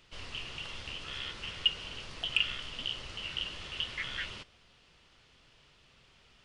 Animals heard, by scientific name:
Leptodactylus latrans, Scinax perereca, Sphaenorhynchus surdus